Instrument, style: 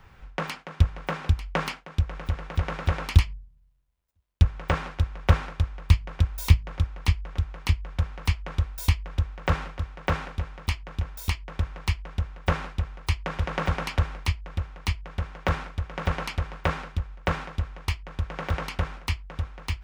drum kit, rock